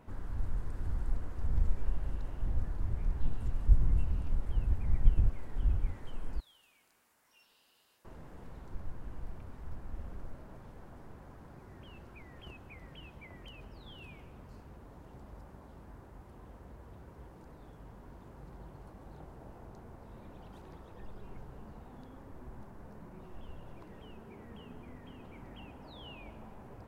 Various birdcalls and bird song, taken at East Rock Park in New Haven, CT on April 30, 2022. Tascam DR-40X, unprocessed.